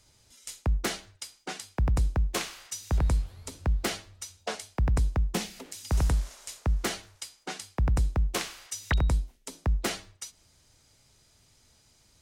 Created in Hydrogen and Korg Microsampler with samples from my personal and original library.Edit on Audacity.
kick, library, sample, pattern, hydrogen, edm, beat, bpm, loop, groove, drums, fills, korg, free, dance